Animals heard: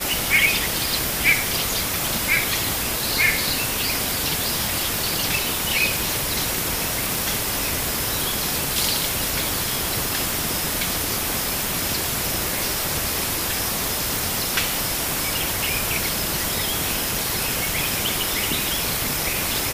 White-bellied Go-away-bird